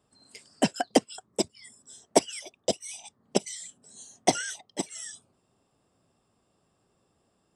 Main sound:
cough